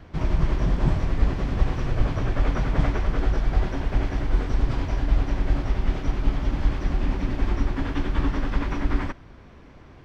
Steam Train Revisited
A stereo field recording of a narrow gauge steam train starting off uphill and it picks up speed as it gets closer. Recorded on a bend on the Ffestiniog Railway with a Zoom H2 on-board rear mics.Remastered to sound bigger.
crow, field-recording, locomotive, machinery, request, stereo